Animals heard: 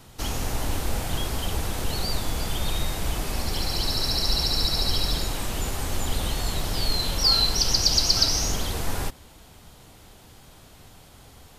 Black-throated Blue Warbler, Blackburnian Warbler, Eastern Wood pewee, Pine Warbler, Red-eyed Vireo